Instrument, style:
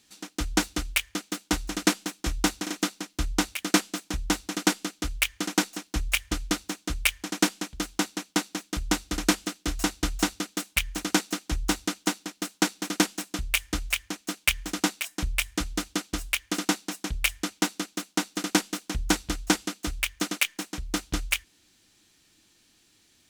drum kit, latin